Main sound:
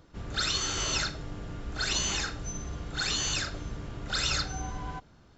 slide rail